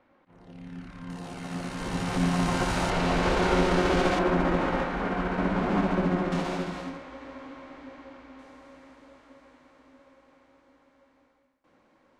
Sci-Fi - Effects - Ambience, interference 03
cinematic, whoosh, charging, sfx, buzzing, power, ui, circuits, field-recording, fuse, interface, space, Sound-design, soundscape, spaceship, neon, drone, noise, interference, engine, sci-fi, hum, scifi, Sound-Effect, swoosh, ambience, futuristic, electricity, buzz, transition